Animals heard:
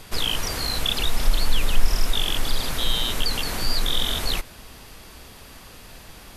Eurasian Skylark